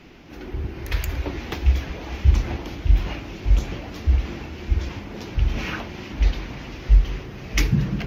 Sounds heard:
footsteps